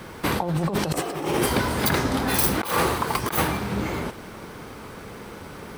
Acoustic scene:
restaurant